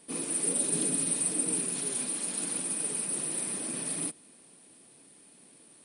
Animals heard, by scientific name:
Tettigonia viridissima